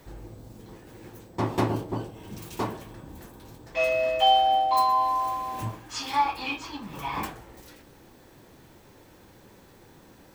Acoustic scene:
elevator